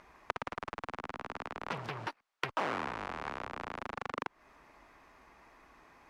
Recorded from a simple battery toy, were the pitch resistor is replaced by a kiwi!
From an Emmanuel Rébus idea, with Antoine Bonnet.